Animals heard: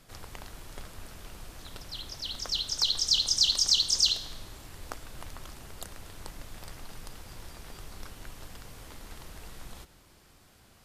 Ovenbird, Yellow-rumped Warbler